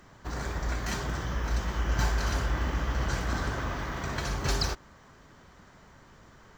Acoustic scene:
residential area